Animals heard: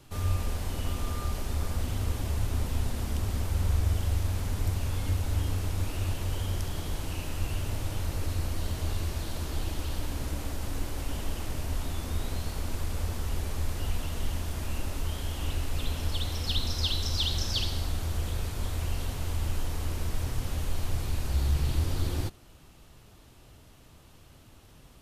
Eastern Wood pewee, Ovenbird, Scarlet Tanager